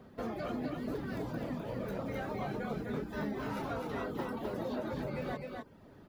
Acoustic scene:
restaurant